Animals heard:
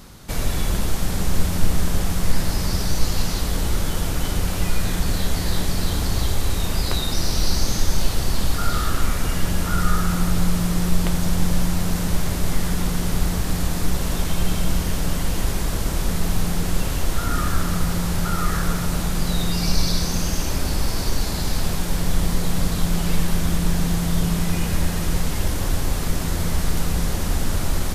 American Crow, Black-throated Blue Warbler, Chestnut-sided Warbler, Ovenbird